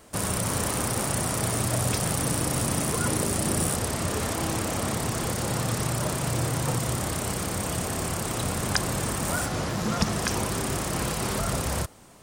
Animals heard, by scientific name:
Tettigettalna josei